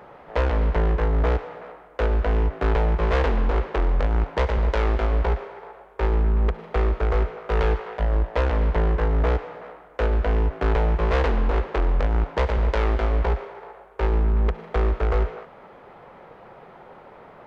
CENTAURI BASS
bass, Dub, dubstep, edm, effect, free-bass, LFO, low, sub, wobble, Wobbles